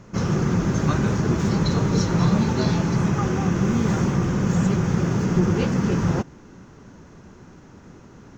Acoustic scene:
subway